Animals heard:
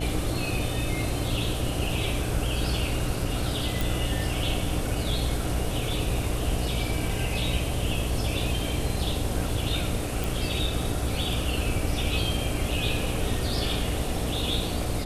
Red-eyed Vireo, Wood Thrush